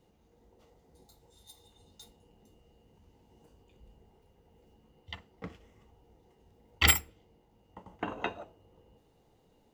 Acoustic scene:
kitchen